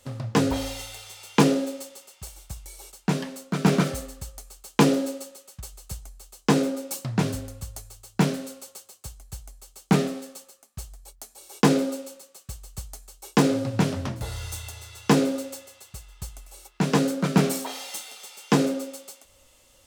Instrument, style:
drum kit, rock